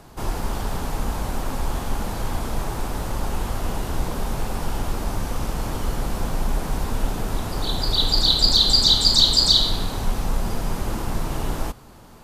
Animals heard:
Ovenbird